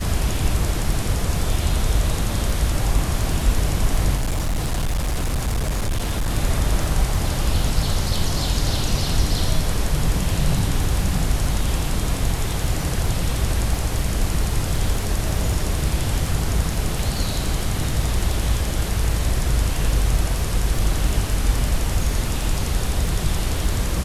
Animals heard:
Ovenbird